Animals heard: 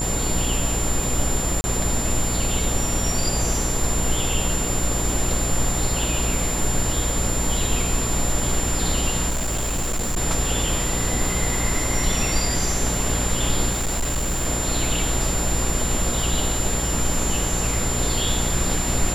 Black-capped Chickadee, Black-throated Green Warbler, Red-eyed Vireo, Unknown